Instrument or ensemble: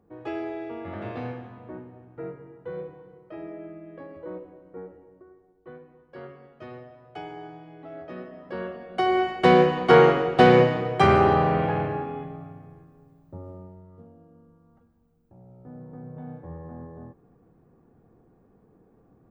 solo piano